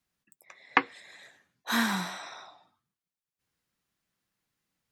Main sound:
sigh